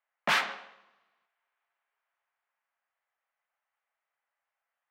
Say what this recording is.
a snare sample I made based off a DM5 and a 707 snare sample as a base alongside lots of processing!